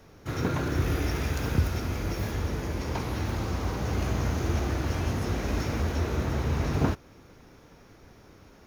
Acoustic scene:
street